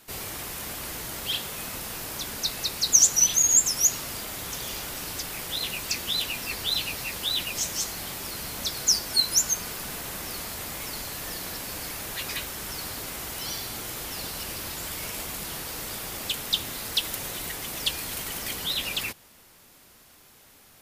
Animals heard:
Brown Babbler, Red-rumped Swallow, Scarlet-chested Sunbird, Tawny-flanked Prinia